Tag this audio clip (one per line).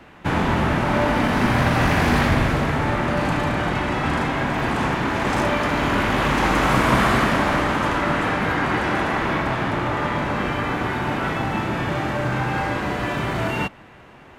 bells
church